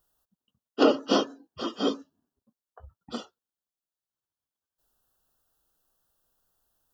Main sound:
sniff